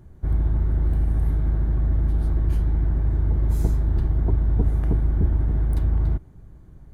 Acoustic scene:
car